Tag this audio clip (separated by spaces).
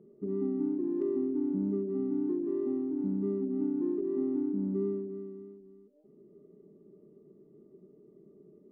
ambient backdrop rythm background glitch nord melody soundscape electro idm